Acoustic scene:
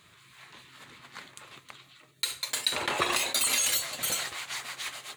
kitchen